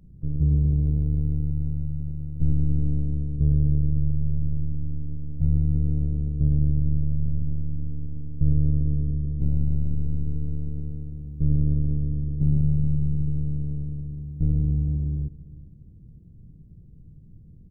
Ambience for a musical soundscape for a production of Antigone